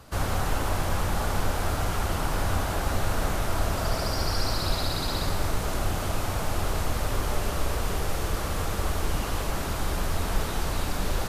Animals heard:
Pine Warbler